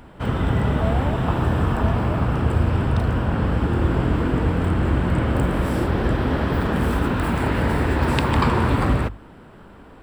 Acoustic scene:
residential area